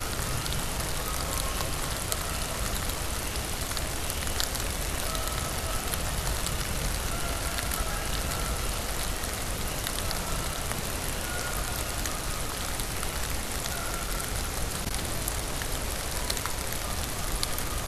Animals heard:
Canada Goose